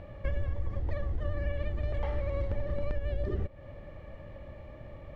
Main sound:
mosquito